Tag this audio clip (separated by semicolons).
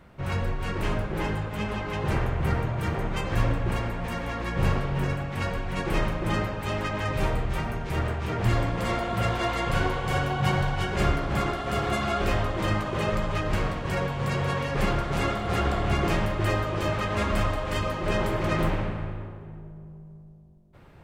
adventure; cinematic; dramatic; epic; film; intro; magic; magician; movie; music; orchestra; orchestral; ost; powerful; soundtrack; strings; trumpet; uplifting